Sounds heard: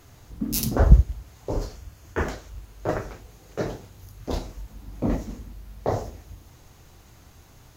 footsteps